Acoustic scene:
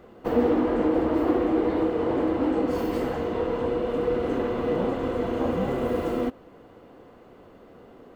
subway